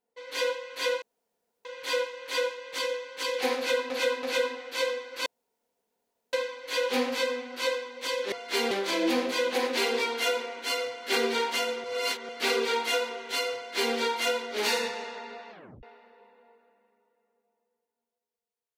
Impending Strings of the Macabre
A fairly long title for a fairly short sound. It was inspired by horror films from the 80's and early 90's. I believe this style could still be used today..even for comedy!
Atmosphere, Cinematic, Dark, Film, Horror, Movie, Psycho, psycho-esque, Scary, Scene, Sequence, Violin